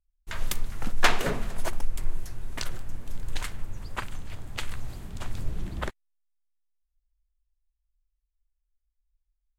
passing from inside factory to outside
Recorded at an abandoned factory space in Dublin Ireland. With Zoom H6, and Rode NT4.
exist, industrial, leave, movement, noise, space